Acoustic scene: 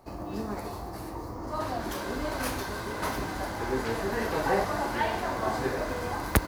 crowded indoor